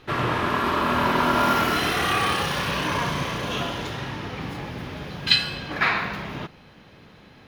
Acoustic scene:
residential area